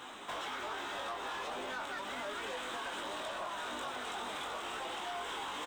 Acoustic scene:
park